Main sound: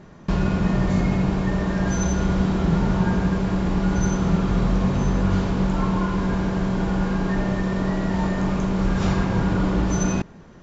pump